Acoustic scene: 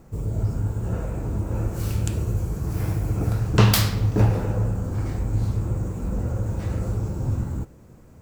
elevator